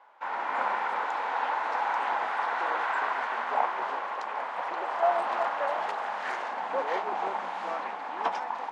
AMB S Dog-Park Busy 005
I recorded a busy dog park in Los Angeles from several different angles. Lots of dogs playing and barking. Lots of owners calling out, etc.
Recorded with: Sound Devices 702t, Beyer Dynamic MC930 mics
ambiance, barking, city, dog-park, dogs, people, pets, playing, walla